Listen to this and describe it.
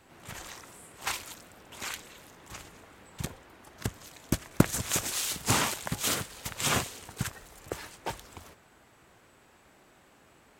Hiking on Soft Ground 1 - Through Mud Then Slipping
Sound of heavy footsteps on soft ground and through mud. Included bit near the end that sounds like me slipping on the mud.
Recorded at Springbrook National Park, Queensland using the Zoom H6 Mid-side module.
steps, mud, ground, walking, footsteps, feet, foot, hiking, heavy, footstep, fall, walk, slip, step